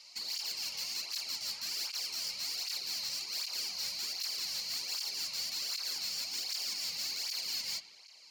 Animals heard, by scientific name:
Cicada orni